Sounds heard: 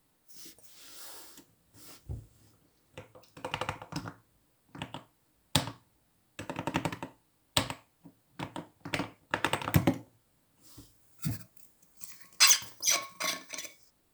keyboard typing